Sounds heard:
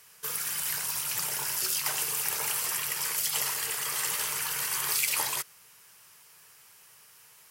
running water